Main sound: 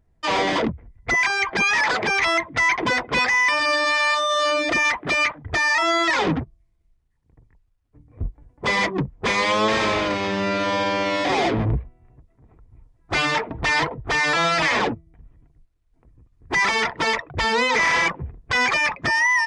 guitar